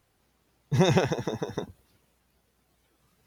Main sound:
laughter